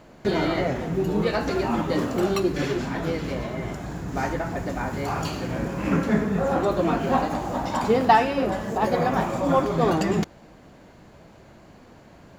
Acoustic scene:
restaurant